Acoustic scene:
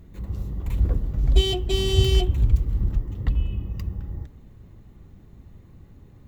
car